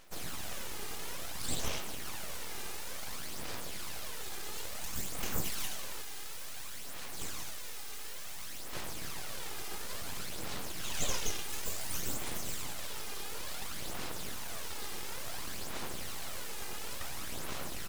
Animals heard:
Black-and-white Warbler, Black-throated Green Warbler, Eastern Wood pewee, Ovenbird, Red-eyed Vireo